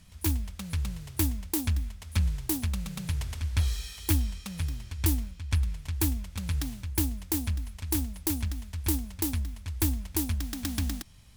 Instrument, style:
drum kit, rock